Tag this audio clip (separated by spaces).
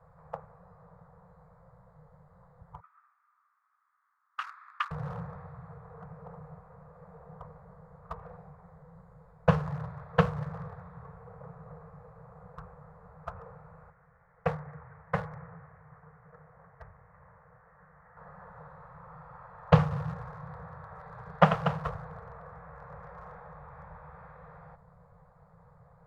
fire-crackers rockets